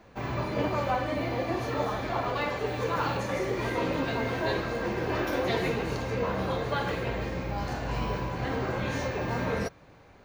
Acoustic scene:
crowded indoor